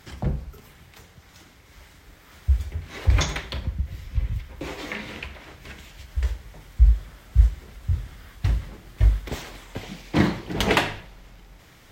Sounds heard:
footsteps, wardrobe drawer open close, window open close